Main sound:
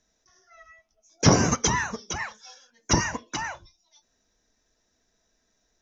cough